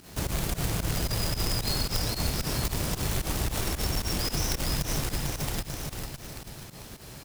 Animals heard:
Black-throated Green Warbler